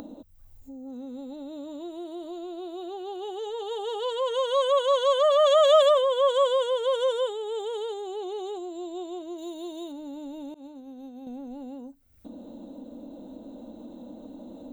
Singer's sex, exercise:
female, scales